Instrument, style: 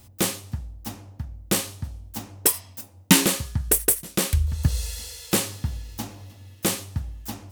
drum kit, rock